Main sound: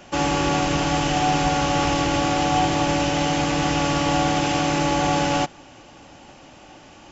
fan